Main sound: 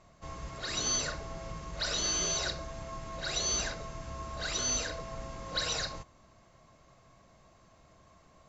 slide rail